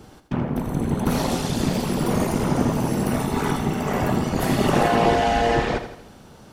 Residual for orchestral intro sound
Difference between original signal and reconstructed one
orchestral, residual, sine-model